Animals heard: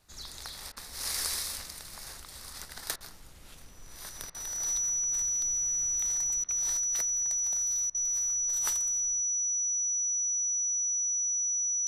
Ovenbird